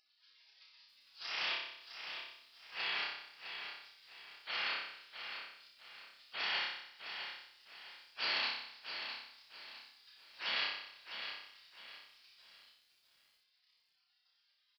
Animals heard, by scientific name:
Chorthippus brunneus